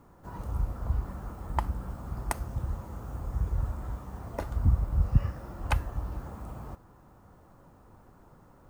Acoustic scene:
park